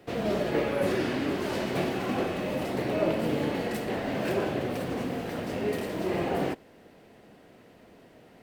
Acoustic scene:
subway station